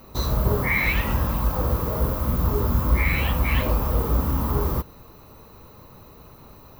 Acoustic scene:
park